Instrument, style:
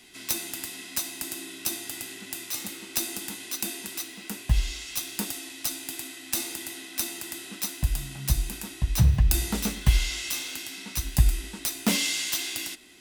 drum kit, jazz